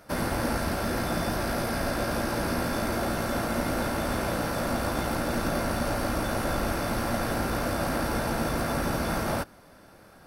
AC unit
Recording of A hotel air conditioner. Recorded with an H4nPro.
AC, Air-conditioner, Fan, unit